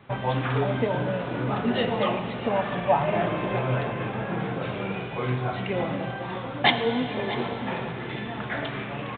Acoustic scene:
crowded indoor